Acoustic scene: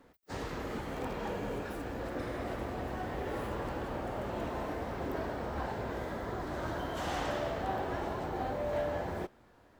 crowded indoor